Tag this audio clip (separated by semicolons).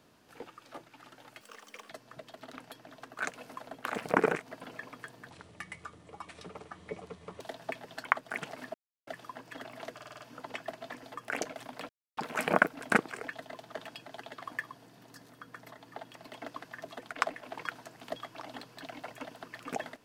morning-routine; kitchen; gurgling; Coffee